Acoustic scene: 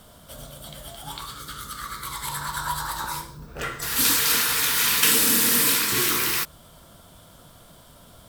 restroom